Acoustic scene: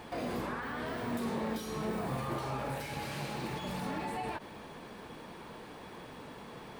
crowded indoor